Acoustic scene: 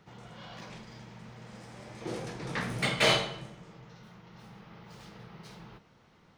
elevator